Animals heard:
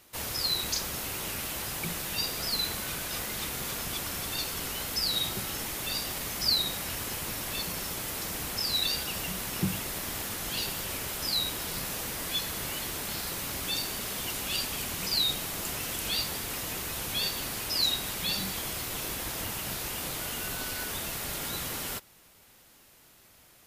Gray-backed Camaroptera, Red-faced Crombec